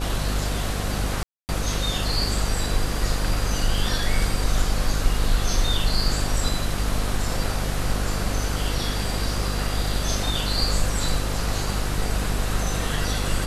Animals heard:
Orange-billed Nightingale-Thrush